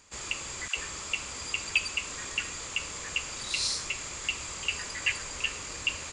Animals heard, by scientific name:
Boana bischoffi, Sphaenorhynchus surdus